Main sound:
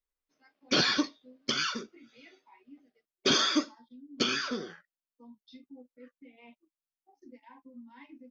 cough